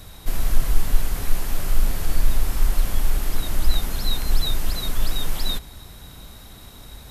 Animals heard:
American Pipit, White-crowned Sparrow